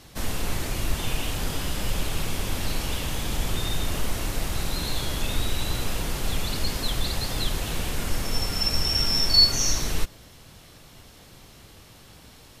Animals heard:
Black-throated Green Warbler, Common Yellowthroat, Eastern Wood pewee, Red-eyed Vireo